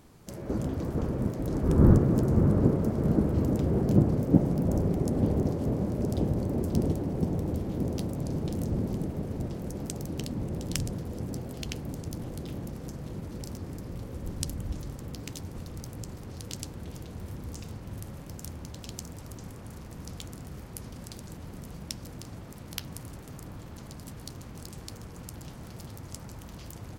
Thunder at Deer Grove Forest Preserve (03-08-2009) FRONT
FRONT L+R CHANNELS. A passing thunderstorm and dripping rain recorded on March 8th, 2009 at Deer Grove Forest Preserve near Palatine, Illinois. The recording is slightly edited to prevent it from being too long. The recorder was placed under a picnic area roof, so the water is dripping from that. I think you can almost hear the storm passing from approximately right to left. Recorded using a (slightly wet) Zoom H2 in 4 channel surround mode. Please see also the REAR L+R channels of this 4 channel recording.
traffic, rain, birds, plane, field-recording, outdoors, dripping, surround, thunder